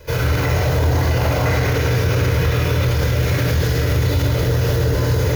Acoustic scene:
restroom